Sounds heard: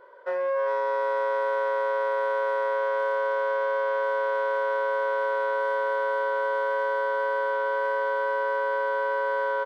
wind instrument and woodwind instrument, musical instrument, music